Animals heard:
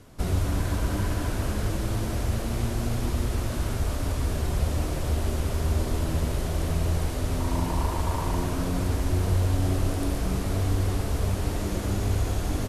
unidentified bird